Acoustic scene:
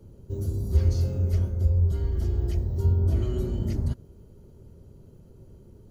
car